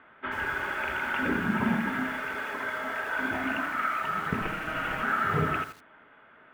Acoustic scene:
restroom